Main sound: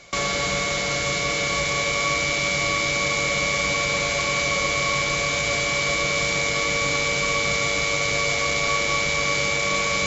pump